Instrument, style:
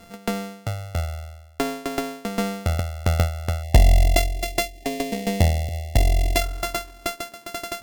drum kit, rock